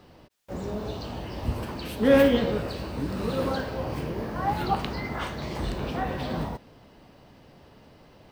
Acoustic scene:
park